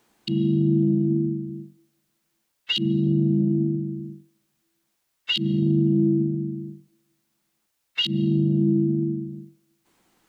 UI 6-18 Confusion blip(TmStrtch,multiprocessing)
Sounding commands, select, actions, alarms, confirmations, etc. Perhaps it will be useful for you. Enjoy it. If it does not bother you, share links to your work where this sound was used.
screen, beep, confirm, menu, blip, film, application, fx, select, sfx, signal, alert, switch, computer, GUI, interface, bleep, typing, effect, click, game, alarm, option, gadjet, cinematic, keystroke, button, command, UI